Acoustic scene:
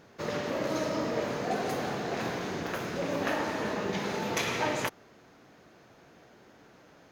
subway station